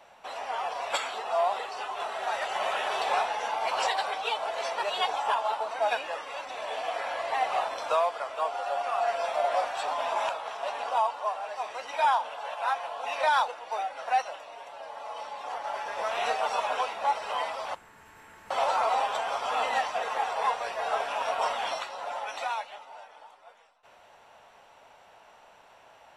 16.09.2010: about 21.00. the sound of political-religious gathering in front of Polish parliament in Warszawa recorded via internet during on-line live transmission.